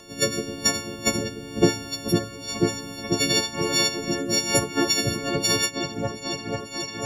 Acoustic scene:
kitchen